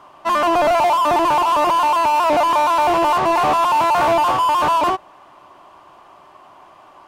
Sounds produced tapping with my finger nail on the strings of an electric guitar, with lots of distortion applied. Recording was done with an Edirol UA25 audio interface. This set of samples are tagged 'anger' because you can only produce this furious sound after sending a nearly new microphone by post to someone in France, then learning that the parcel was stolen somewhere, and that you've lost 200 Euros. As it happened to me!
(Ok, I'll write it in Spanish for the sake of Google: Esta serie de sonidos llevan la etiqueta 'ira' porque uno los produce cuando mandas un microfono por correo a Francia, roban el paquete por el camino y te das cuenta de que Correos no indemniza por el robo y has perdido 200 Euros. Como me ha pasado a mi)
anger, strings, guitar, distortion, tapping